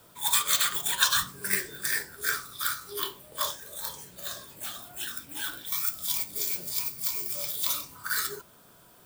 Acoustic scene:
restroom